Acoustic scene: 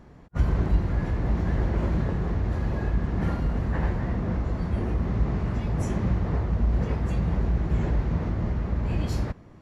subway